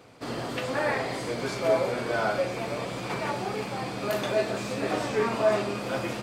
general ambience from bar
This is a recording of general ambience at the Folsom St. Coffee Co. in Boulder, Colorado. It includes the room tone, patrons conversing to each other, and the sounds of university students doing their homework.
ambience, coffee, shop, talking, wild